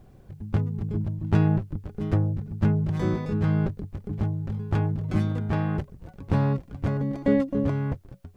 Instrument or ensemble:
acoustic guitar